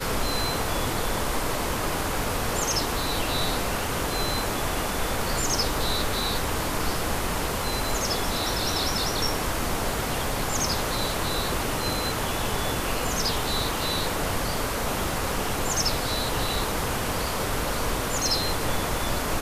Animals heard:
Dusky Flycatcher, MacGillivray's Warbler, Mountain Chickadee